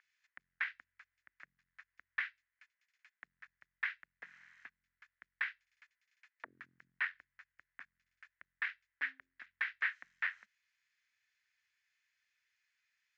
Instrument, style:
drum kit, hiphop